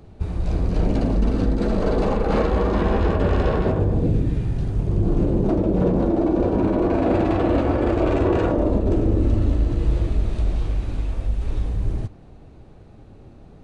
The sound of sand on Dune, enormous manufacturing plants with capacity for shipping the drug named ,,,forgotten..., The machines are working day and night and are hundreds of years old, once designed never to stop.
cinematic, sci-fi, space